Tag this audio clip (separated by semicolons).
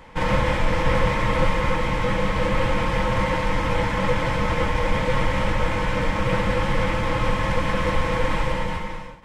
machine; indu; ambient; hum; industrial; drone; noise; background